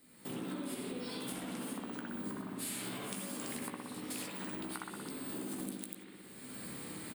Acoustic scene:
bus